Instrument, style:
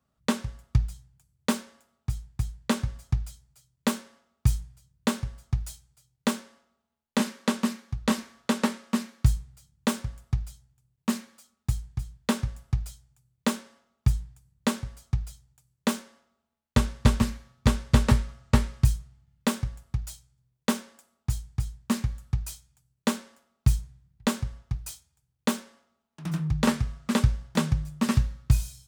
drum kit, funk